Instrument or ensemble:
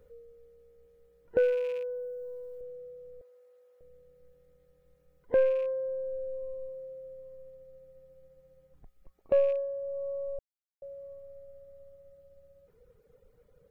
electric guitar